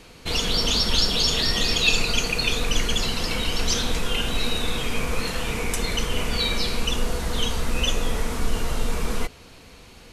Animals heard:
Hawaii Amakihi